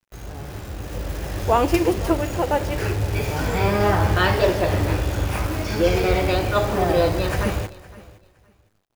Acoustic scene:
subway station